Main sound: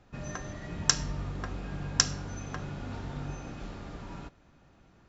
valve